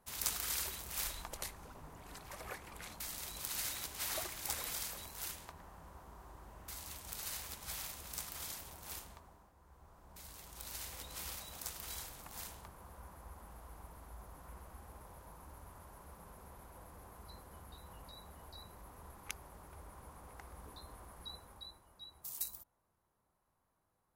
SonicPostcard WB HaticeZoe
Here's the SonicPostcard from Hatice & Zoë , all sounds recorded and composition made by Hatice & Zoë from Wispelbergschool Ghent Belgium
wispelberg, cityrings, ghent, belgium, sonicpostcards